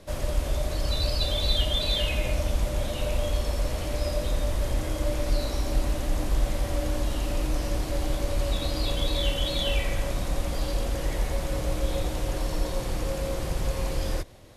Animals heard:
Veery